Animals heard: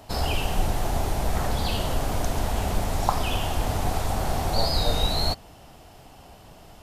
Eastern Wood pewee, Red-eyed Vireo